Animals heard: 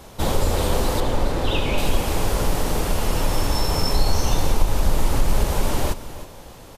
Black-throated Green Warbler, Ovenbird, Red-eyed Vireo